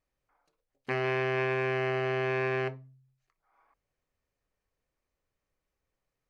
Sax Baritone - C#3
Part of the Good-sounds dataset of monophonic instrumental sounds.
instrument::sax_baritone
note::C#
octave::3
midi note::37
good-sounds-id::5286